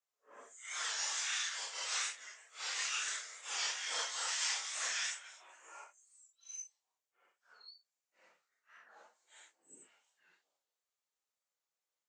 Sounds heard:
keychain